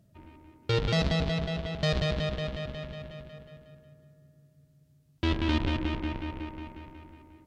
sh101modmelo4
Roand sh101 through springreverb
springreverb, synthesizer, sh101